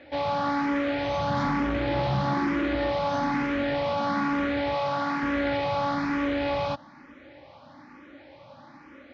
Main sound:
fan